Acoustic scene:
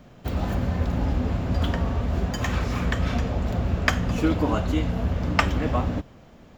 restaurant